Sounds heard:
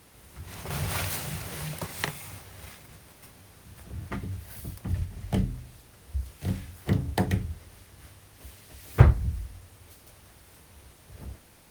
wardrobe drawer open close